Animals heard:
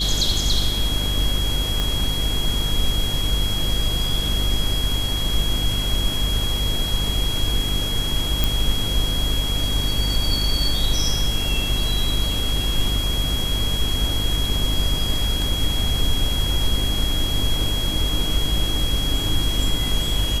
Black-throated Green Warbler, Blackburnian Warbler, Hermit Thrush, Ovenbird